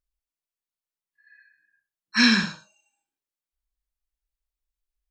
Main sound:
sigh